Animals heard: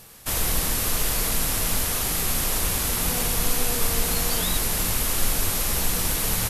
Hawaii Amakihi